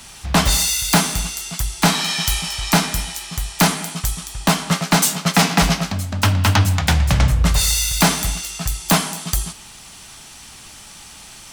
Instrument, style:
drum kit, rock